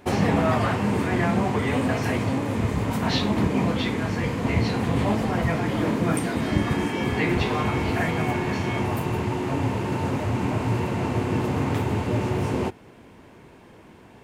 On the Hibiya line travelling from Hiroo to Roppongi on a Saturday afternoon. Subdued ambience. Recorded in May 2008 on a Zoom H4. Unprocessed apart from a low frequency cut.